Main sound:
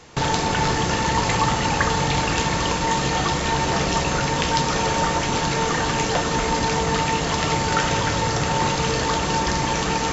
pump